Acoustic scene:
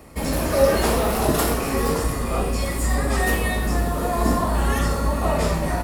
cafe